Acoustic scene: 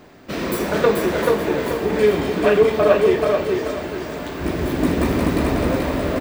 restaurant